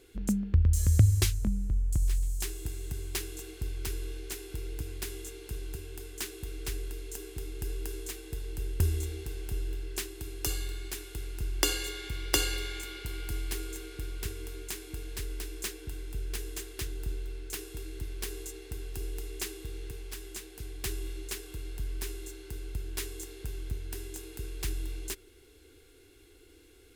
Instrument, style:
drum kit, latin